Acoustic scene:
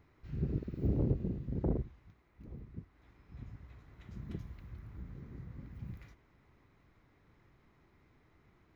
residential area